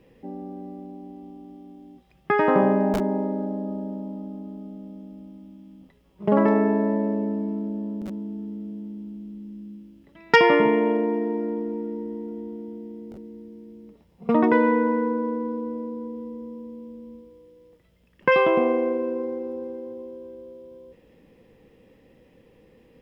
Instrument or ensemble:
electric guitar